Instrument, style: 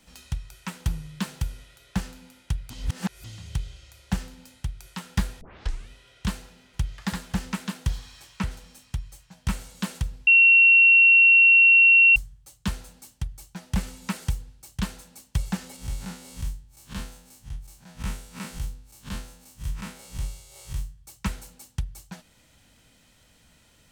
drum kit, rock